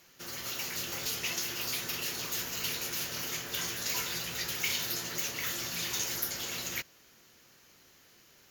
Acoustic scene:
restroom